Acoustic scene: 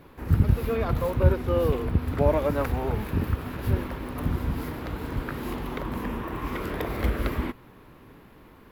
residential area